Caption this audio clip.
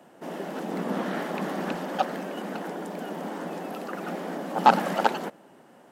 Petites oies
Somme little geese i recorded in the BAie de Somme. Probably Anser fabalis.
anser, geese, goose, oies